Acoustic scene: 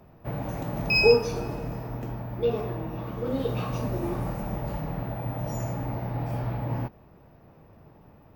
elevator